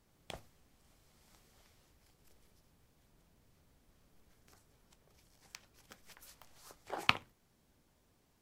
concrete 05d summershoes onoff
Putting summer shoes on/off on concrete. Recorded with a ZOOM H2 in a basement of a house, normalized with Audacity.
step, footsteps, steps